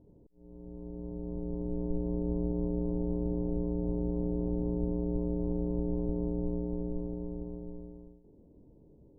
HF Computer Hum A
The humming of my computer! How exciting!